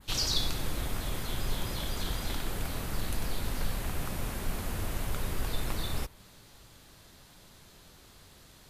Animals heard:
Ovenbird